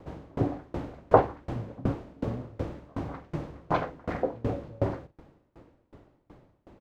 11.09.2015: around 13.00 p.m. Fieldecordnig made during the ethnographic research on the national road no. 92 in Torzym (Poland). Sounds of the renovation of Chrobry Motel in Torzym. Recorded by closed window.